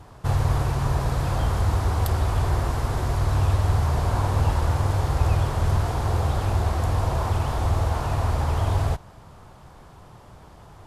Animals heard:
Red-eyed Vireo